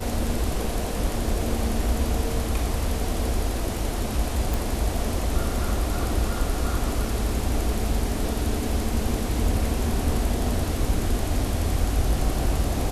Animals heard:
American Crow